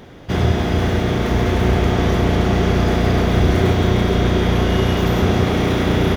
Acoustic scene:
subway